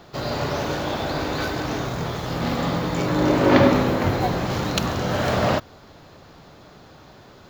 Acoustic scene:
residential area